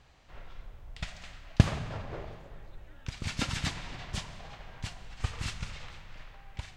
CW Battle endsinVictory
Recorded at a US Civil War re-enactment, Oregon, USA, 2012. Black powder rifles, cannons, almost a full battle. Lots of range. Drum corps, pipes, cries, cavalry charge. Recorded about a football length from the action with a Tascam DR-08.
cannon, cavalry, Civil-War, field-recording, gun, rifle, war